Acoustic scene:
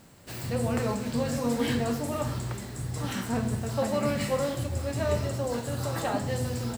cafe